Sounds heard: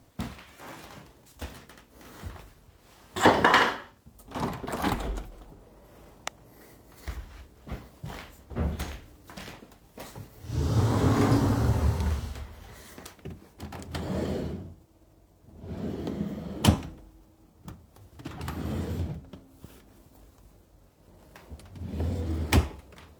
footsteps, wardrobe drawer open close, window open close